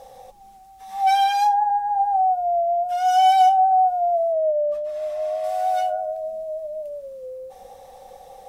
Jules' Musical Saw no voices
Here's the same Musical Saw but with some sound processing to edit out our voices.
saw, musical, edited, jules